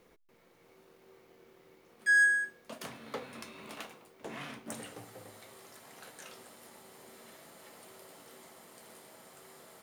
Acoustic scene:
kitchen